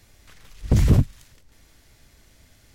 thud bassy bump2
thud bassy bump
bassy, bump, thud